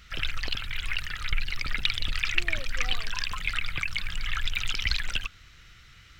mayfield water flowing01
Underwater recording made with a hydrophone in a creek at Mayfield Park in Austin, TX
bubbly, gurgle, underwater, bubbles